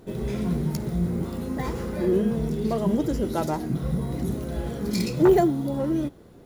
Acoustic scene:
restaurant